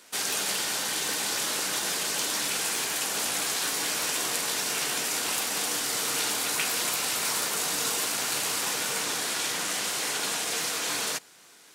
Shower water bath
in a bathroom with the shower on